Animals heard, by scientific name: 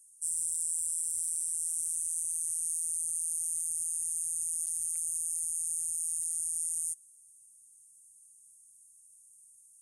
Diceroprocta eugraphica